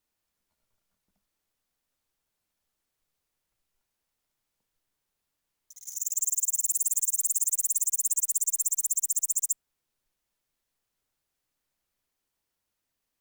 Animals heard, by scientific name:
Pholidoptera littoralis